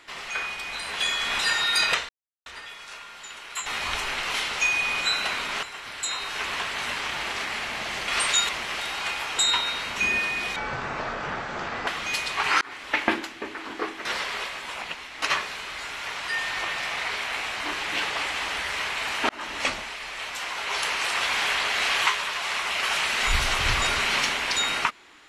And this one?
rainy balcony1 070610
07.06.2010: about 15.00. the thunderstorm recorded from my balcony (Poznan, Górna Wilda street).
more on:
rain, courtyard, balcony, poznan, tenement, field-recording, noise, poland, thunderstorm, wind